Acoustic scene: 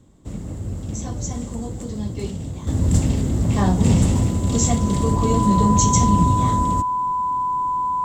bus